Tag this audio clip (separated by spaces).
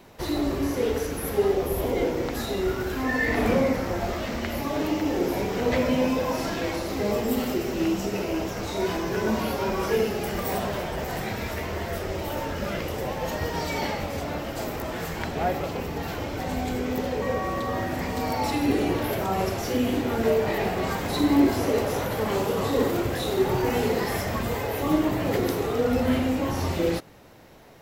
aeroplane air-conditioning airport ambience announcement boarding crowd cutlery departures field-recording flight footsteps interior luggage manchester noise passengers people plane restaurant terminal transport voice